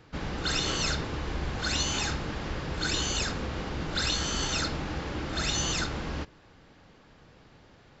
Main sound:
slide rail